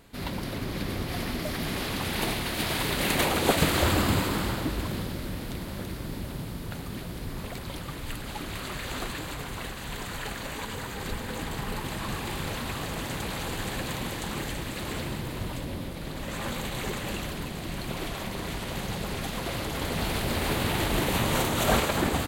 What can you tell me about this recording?
javea mar rocas y canalito cercano2
Mediterranean sea recorded on a flat rock shore (Jávea, May, midnight, calm weather). There are distant waves and the water streaming through a small canal in the rocks. We can hear the streaming water flowing close.
Binaural recording (head-worn Soundman OKM II Studio Klassik + A3, zoom h4n recorder)
binaural, mediterranean, rocks, sea, streaming, water, waves